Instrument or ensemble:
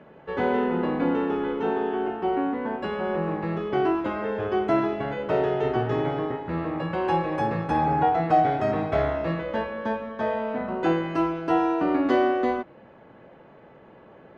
solo piano